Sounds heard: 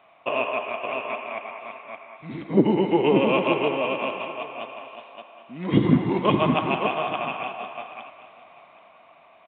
laughter, human voice